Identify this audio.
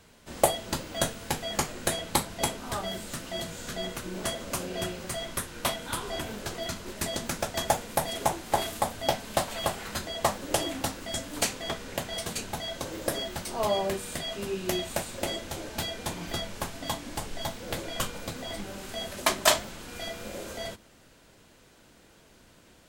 180081 Hospital Physiotherapy 01
A patient being treated during a Physiotherapy session
OWI, Monitors, Hospital